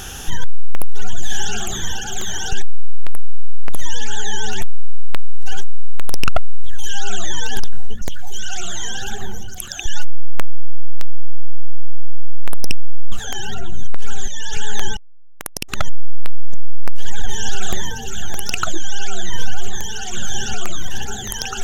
Noise Garden 21
1.This sample is part of the "Noise Garden" sample pack. 2 minutes of pure ambient droning noisescape. Clicks and cracks with some weird noises.
drone, effect, electronic, noise, reaktor, soundscape